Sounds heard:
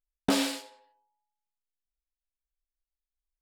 snare drum, drum, percussion, musical instrument, music